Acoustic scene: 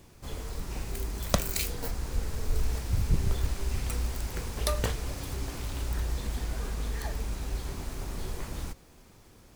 park